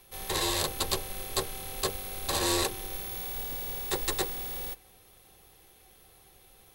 Apple IIe Computer Boot and Load a ProDOS 5.25" Disk
This is an Apple IIe computer booting and loading a ProDOS System 5.25" disk on a DuoDrive disk system. Recorded with a Zoom H4N.